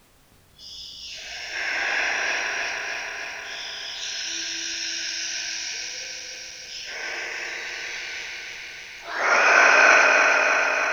Xenomorph Noise
One of the many sounds I can make, no editing has been done to the sounds.
ish, Sound-Effects